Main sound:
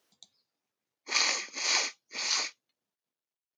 sniff